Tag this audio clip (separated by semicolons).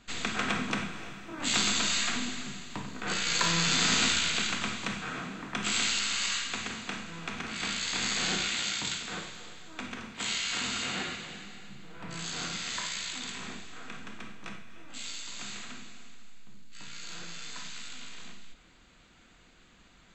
chair; slow; rocking